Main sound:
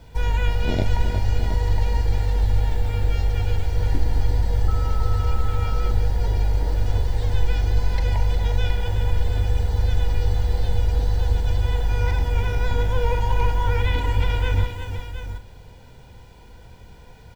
mosquito